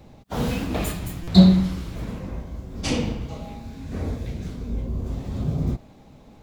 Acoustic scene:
elevator